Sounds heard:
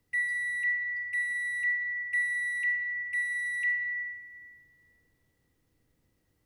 microwave oven, domestic sounds and home sounds